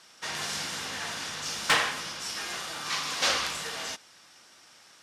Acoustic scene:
cafe